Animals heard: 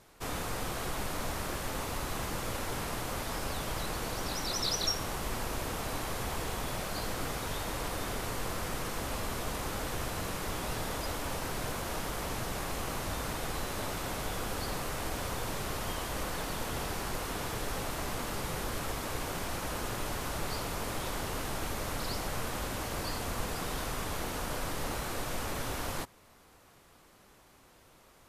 Dusky Flycatcher, MacGillivray's Warbler, Mountain Chickadee